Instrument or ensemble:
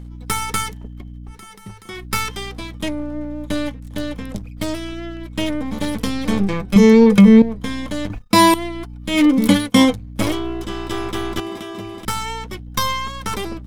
acoustic guitar